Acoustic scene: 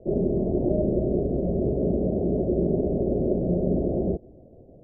subway